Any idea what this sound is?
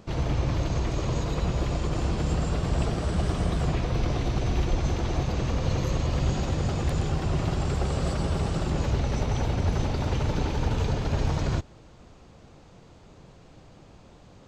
engine4 loop
Engine and mechanical sounds of a tank made into a loop.